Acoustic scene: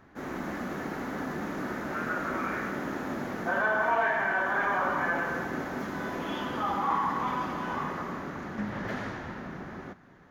subway station